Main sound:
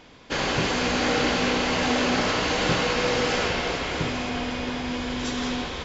slide rail